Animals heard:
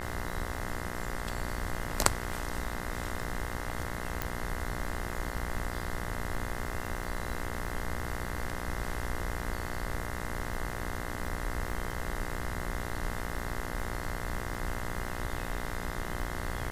American Robin